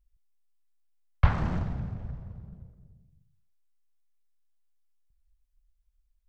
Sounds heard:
explosion